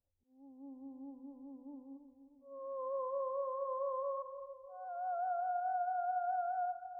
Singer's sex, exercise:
female, long tones